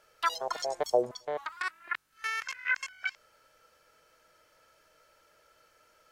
part of pack of 27 (funny) sounds, shorter than 3 seconds.